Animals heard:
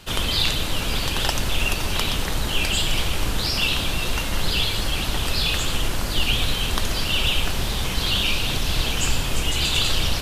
Black-throated Blue Warbler, Red-eyed Vireo, Unknown Mammal